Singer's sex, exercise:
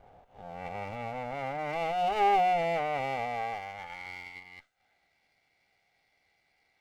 male, scales